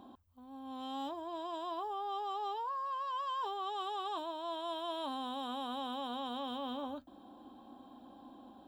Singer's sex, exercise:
female, arpeggios